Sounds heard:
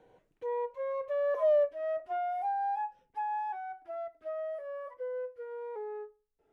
wind instrument and woodwind instrument, musical instrument, music